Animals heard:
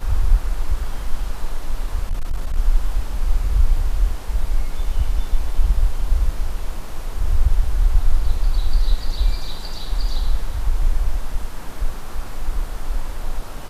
Hermit Thrush, Ovenbird